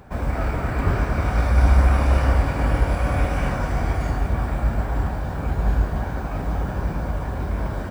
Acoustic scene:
residential area